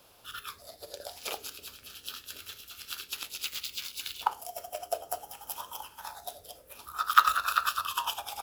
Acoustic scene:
restroom